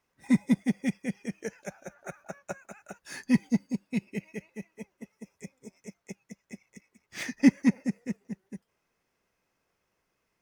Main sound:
laughter